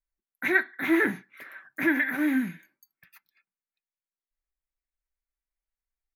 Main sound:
throat clearing